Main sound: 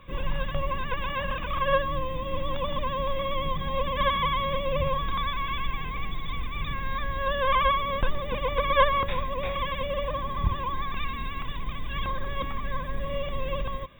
mosquito